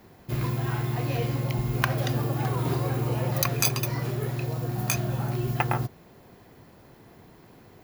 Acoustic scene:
restaurant